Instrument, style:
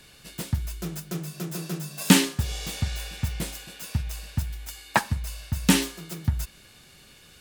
drum kit, afrocuban